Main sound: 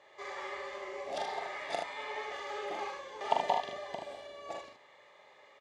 mosquito